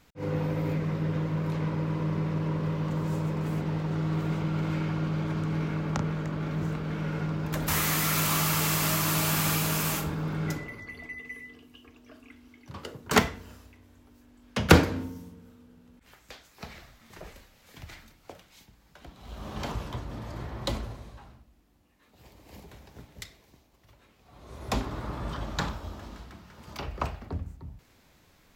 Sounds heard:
door open close, footsteps, microwave, running water, wardrobe drawer open close